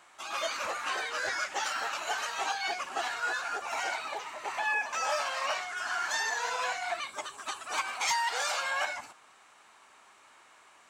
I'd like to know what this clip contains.
rooster mayhem
Rooster and hen mayhem at a tiny chicken zoo.
animals, birds, crazy, farm, field-recording, mayhem, rooster, zoo